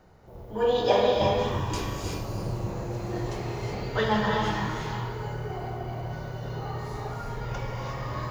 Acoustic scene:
elevator